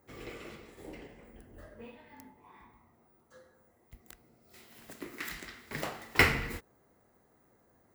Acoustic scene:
elevator